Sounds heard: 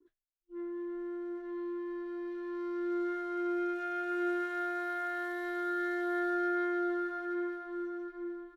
wind instrument and woodwind instrument, musical instrument, music